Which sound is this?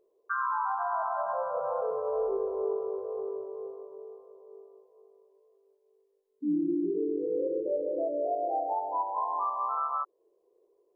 Flashback Synth
A series of synth sounds that can be used to precede or end a flashback or dream sequence in your project. Created in Soundtrap.